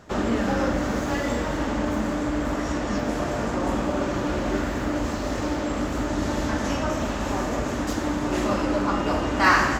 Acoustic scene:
subway station